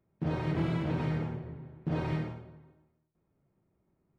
Stereotypical drama sounds. THE classic two are Dramatic_1 and Dramatic_2 in this series.